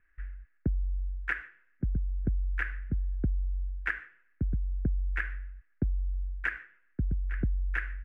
TruthBeat 2 is the kick drum and claps without the snare overlayed on 2 and 4.